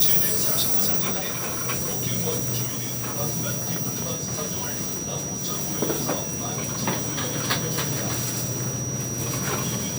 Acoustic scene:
crowded indoor